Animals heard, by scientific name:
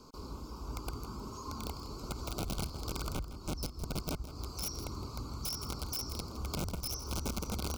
Nemobius sylvestris